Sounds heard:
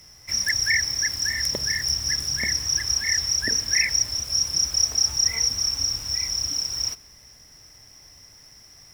cricket, insect, wild animals, animal